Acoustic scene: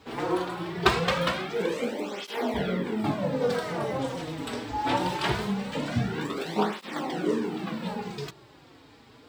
crowded indoor